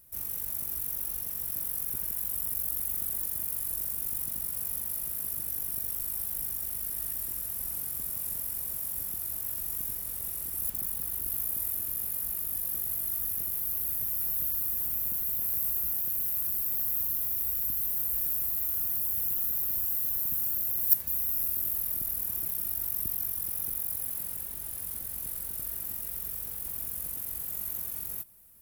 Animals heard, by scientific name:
Polysarcus denticauda